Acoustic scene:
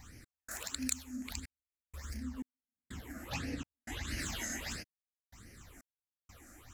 elevator